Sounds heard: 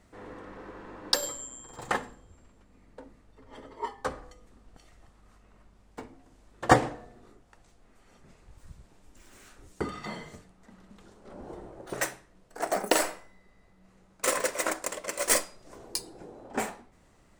cutlery dishes, microwave, wardrobe drawer open close